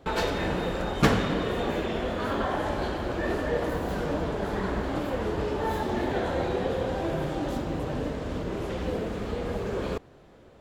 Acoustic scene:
crowded indoor